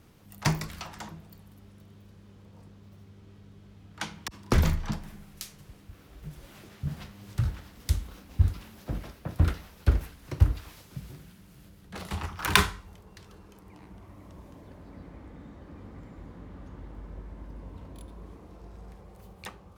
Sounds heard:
door open close, footsteps, window open close